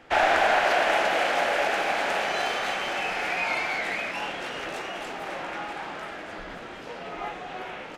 Football-match Cheering Large-crowd Ambience .stereo
Loud cheer at the start and falls quickly
Recording of the football game at Wimbledon Stadium, sitting in the upper stands, the cheering crowd is rather distant leading to some losses high frequencies
Recorded in stereo with spaced A/B Omni
cheers, crowd, fans, football, game, match, shouting, soccer